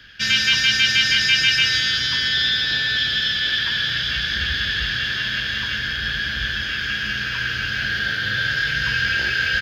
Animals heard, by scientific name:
Pomponia yayeyamana